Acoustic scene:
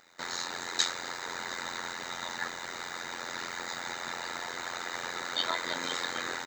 bus